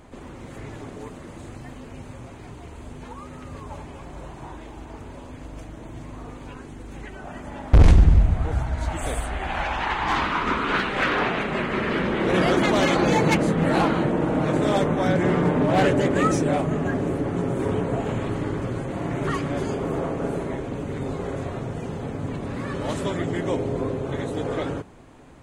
Gripen bombingrun1
This a simulated bombing run performed by the Swartkops aAFB in Pretoria South Africa. Recorder used: Philips DVT5000-00
air-force, artillery, bang, boom, Jet, Military, South-africa